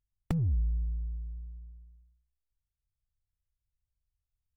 MBASE Kick 14
i recorded this with my edirol FA101.
not normalized
not compressed
just natural jomox sounds.
enjoy !
bassdrum, analog, jomox, kick